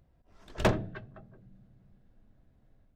Piano slamming; close
Recording of a piano being slammed shut.
shut, slam, piano